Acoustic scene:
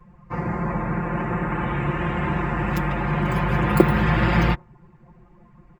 street